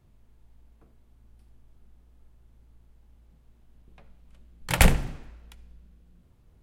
My wooden apartment door opening and closing several times.